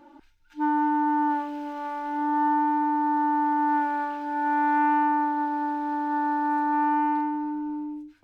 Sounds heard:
wind instrument and woodwind instrument, musical instrument, music